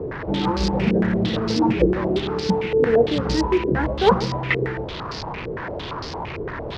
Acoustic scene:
crowded indoor